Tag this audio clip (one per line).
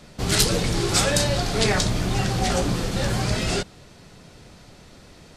field-recording
interior
crowd
shopping
christmas
store